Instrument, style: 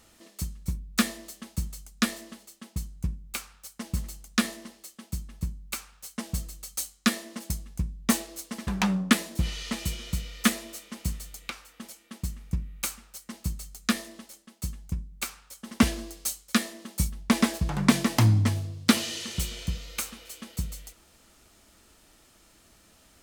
drum kit, latin